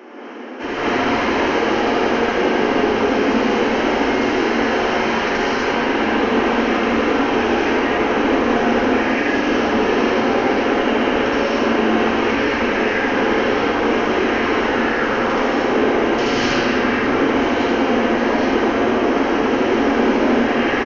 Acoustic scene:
residential area